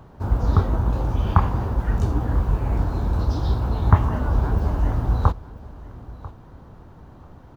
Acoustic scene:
park